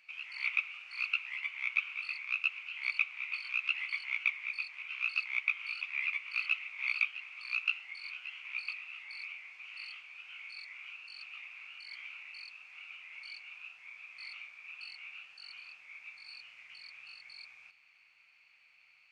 Aggressively (but effectively) EQ'd to remove a nearby gas generator. This is excerpt one of two.